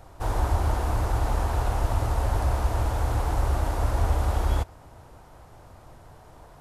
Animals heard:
unidentified bird